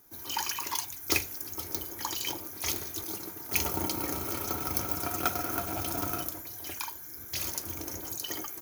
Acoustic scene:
kitchen